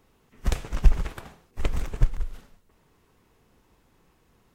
Content warning
Birds flying. Flapping wings.
Pájaros volando. Batiendo las alas.
Birds, Fly, Pajaros, Volando, Wings